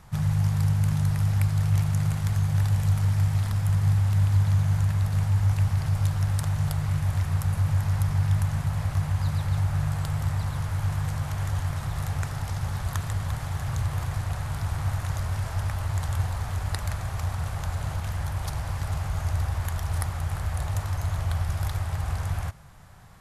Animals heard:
American Goldfinch